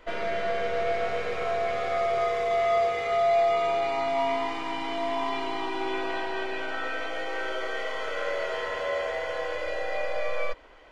archi soundscape space3
Instances of Surge (synth), Rayspace (reverb), and Dronebox (Resonant delay)
Sounds good for scary scenes in outer-space.
ambiance, ambiant, ambience, ambient, atmosphere, drone, evil, horror, scary, soundscape, space